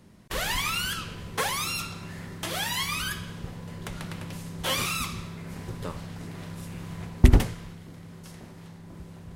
session 3 LBFR Mardoché & Melvin [10]
Here are the recordings after a hunting sounds made in all the school. Trying to find the source of the sound, the place where it was recorded...
sonicsnaps, france, rennes, labinquenais